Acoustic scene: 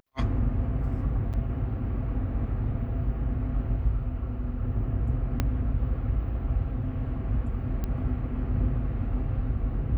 car